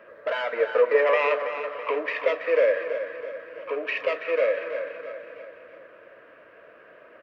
Air raid siren (Prague)
Shortened air raid siren test in Prague. Recorded with Zoom f8 + Sennheiser MKH416.